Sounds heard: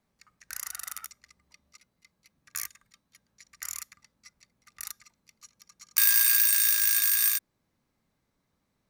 alarm, clock, mechanisms